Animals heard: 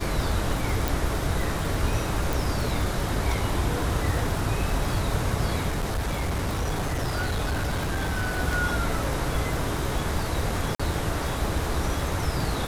Rufous-collared Sparrow